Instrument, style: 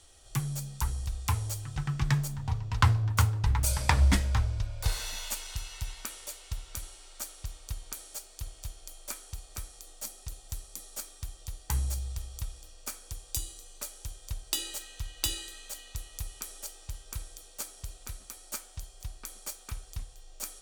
drum kit, latin